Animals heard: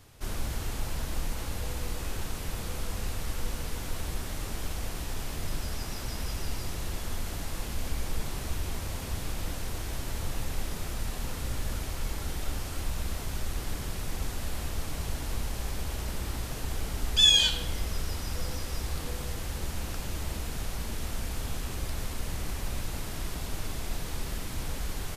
Blue Jay, Mourning Dove, Yellow-rumped Warbler